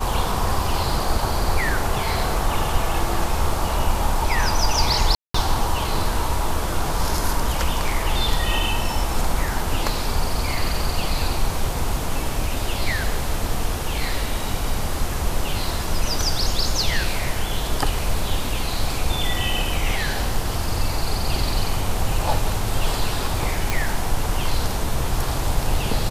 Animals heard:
Chestnut-sided Warbler, Pine Warbler, Scarlet Tanager, Veery, Wood Thrush